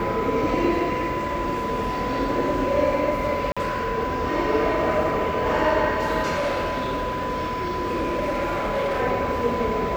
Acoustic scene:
subway station